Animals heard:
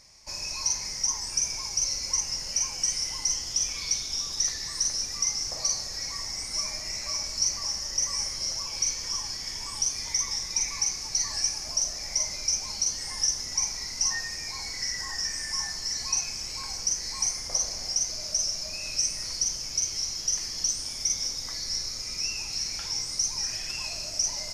Black-faced Antthrush, Black-tailed Trogon, Dusky-capped Greenlet, Dusky-throated Antshrike, Hauxwell's Thrush, Paradise Tanager, Plumbeous Pigeon, Red-necked Woodpecker, Spot-winged Antshrike, Undulated Tinamou, unidentified bird